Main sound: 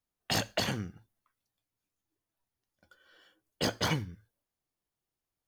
throat clearing